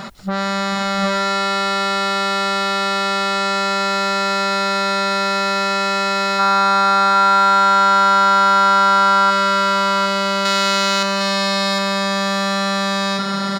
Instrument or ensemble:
accordion